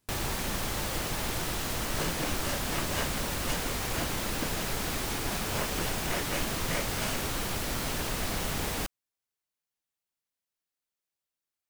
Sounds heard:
sawing, tools